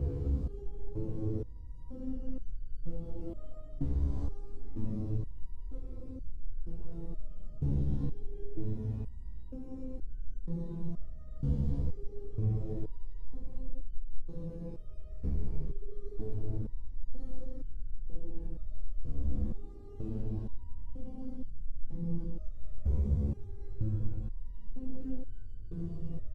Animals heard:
Black-throated Green Warbler, Hermit Thrush